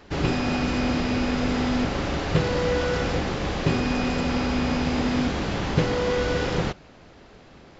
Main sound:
slide rail